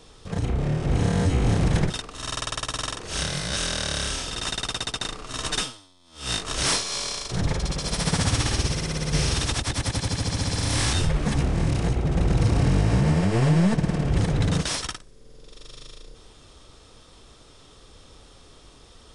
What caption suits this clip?
This is a processed waveform of an engine. I made it with fruity loops granulizer. Enjoy :)